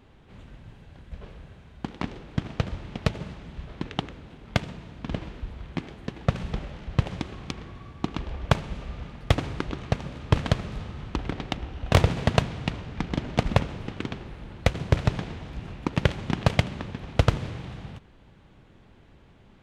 fireworks climax middle Montreal, Canada
Canada, climax, fireworks, Montreal